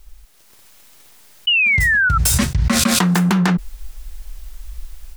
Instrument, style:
drum kit, funk